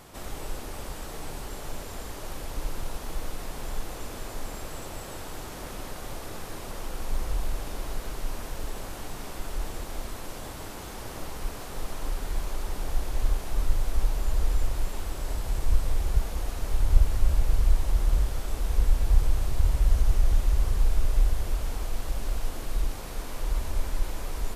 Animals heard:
Golden-crowned Kinglet